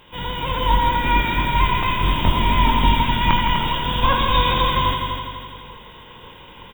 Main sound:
mosquito